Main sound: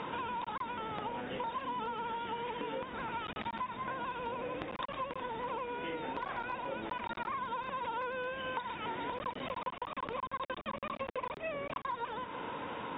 mosquito